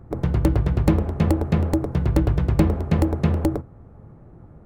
Wild Hunter
Music made 100% on LMMS Studio. Instruments: Tons, bassdrum acoustic, bongos, stringpad, bass, and nord ambient. (Names in LMMS)
ACTION-DRUMS, ACTION, CHASE, DRUMS, WILD, INTENSE, SURVIVAL, HUNT